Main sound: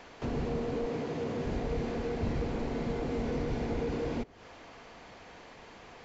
fan